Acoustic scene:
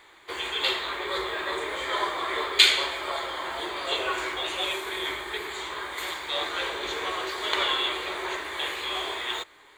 crowded indoor